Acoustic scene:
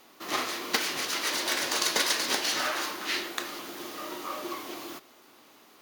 restroom